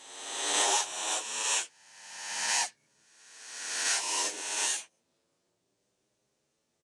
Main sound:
sniff